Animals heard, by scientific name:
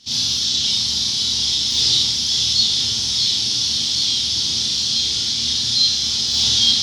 Neotibicen pruinosus